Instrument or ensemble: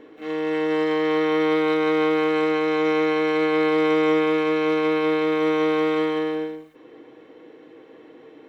viola